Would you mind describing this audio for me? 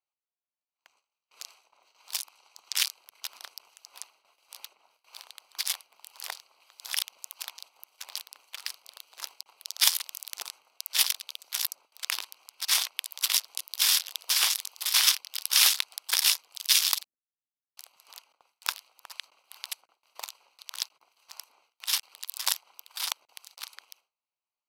footsteps in forest
Footsteps in the forest
feet, foot, footstep, footsteps, forest, in-the-forest, leaves, litter, step, steps, Step-walking, tree, walk